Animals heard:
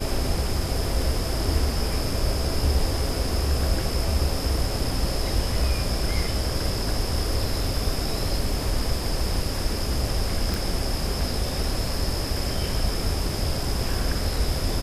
Blue Jay